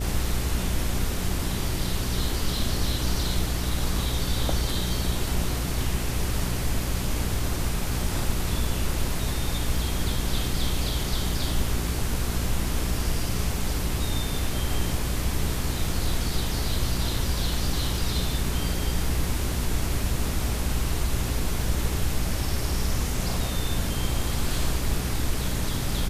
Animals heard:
Black-capped Chickadee, Northern Parula, Ovenbird